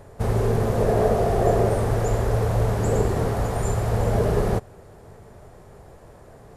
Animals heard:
Black-capped Chickadee